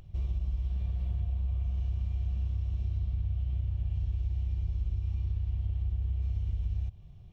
Room tone for a corridor in a science fiction movie. Various drones processed in Samplitude.
fiction, room